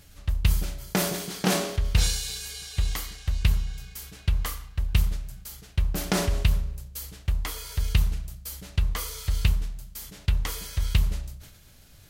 Song5 DRUMS Fa 3:4 120bpms
HearHear, rythm, 120, beat, Fa, bpm